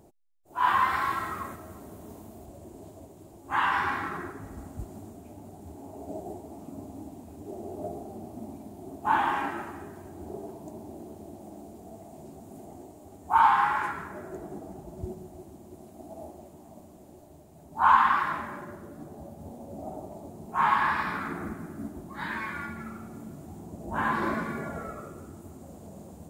Fox screaming in the night
red fox screeching